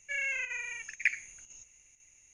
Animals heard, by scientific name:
Leptodactylus podicipinus, Physalaemus albonotatus, Pithecopus azureus